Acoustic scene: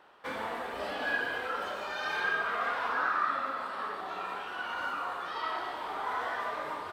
crowded indoor